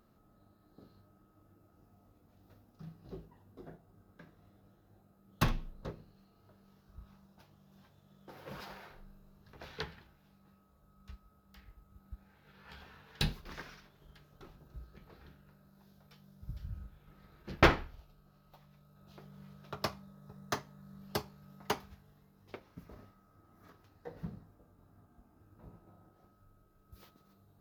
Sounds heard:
door open close, footsteps, light switch, wardrobe drawer open close